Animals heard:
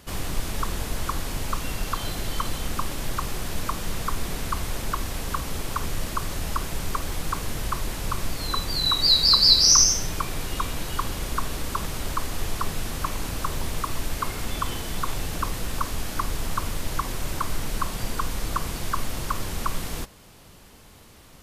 Black-throated Blue Warbler, Eastern Chipmunk, Hermit Thrush